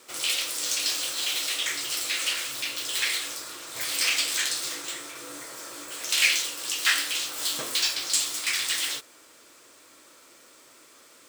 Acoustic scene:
restroom